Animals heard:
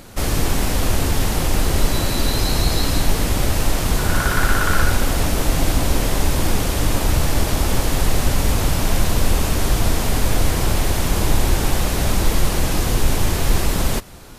Downy Woodpecker, Yellow-rumped Warbler